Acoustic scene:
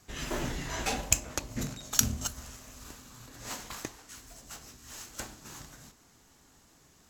elevator